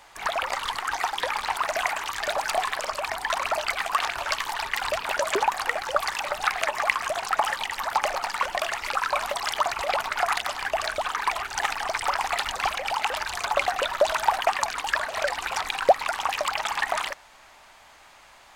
national water 06
One in a series of recordings of a small stream that flows into the Colorado River somewhere deep in the Grand Canyon. This series is all the same stream but recorded in various places where the sound was different and interesting.